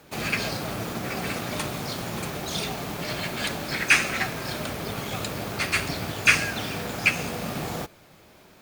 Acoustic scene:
park